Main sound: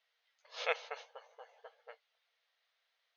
laughter